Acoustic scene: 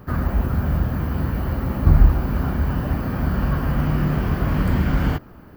residential area